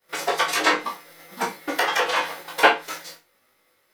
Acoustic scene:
kitchen